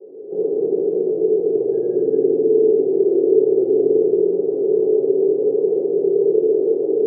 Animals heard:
Veery, Wood Thrush